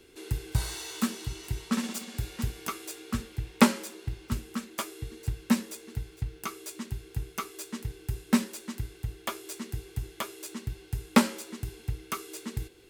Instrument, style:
drum kit, latin